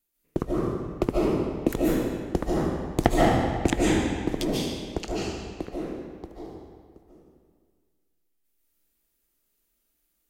STEPS IN CORRIDOR
Man passing corridor, footsteps, shoes
WALK, STEPS